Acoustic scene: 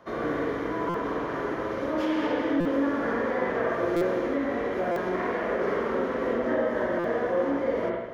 subway station